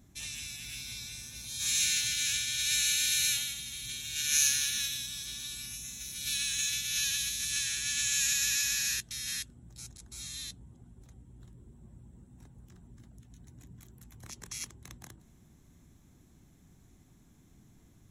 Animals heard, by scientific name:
Neotibicen superbus